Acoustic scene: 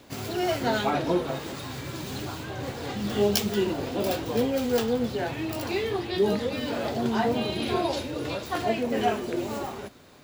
park